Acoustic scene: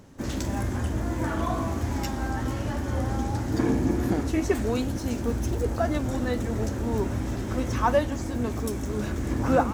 crowded indoor